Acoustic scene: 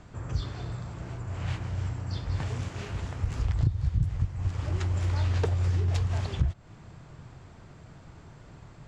residential area